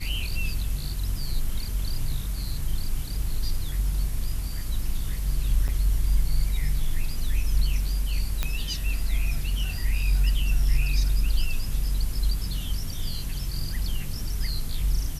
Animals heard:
Eurasian Skylark, Hawaii Amakihi, Red-billed Leiothrix